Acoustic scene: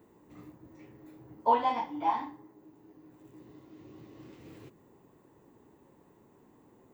elevator